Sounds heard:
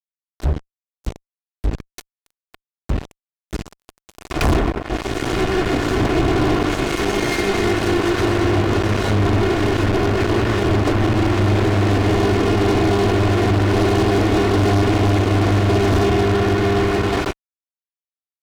door open close, footsteps, running water